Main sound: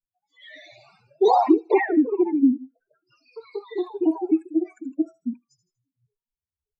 cough